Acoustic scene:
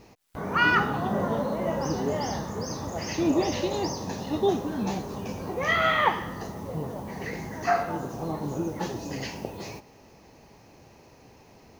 park